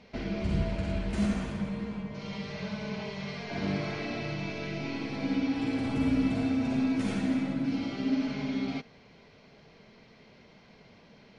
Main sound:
crying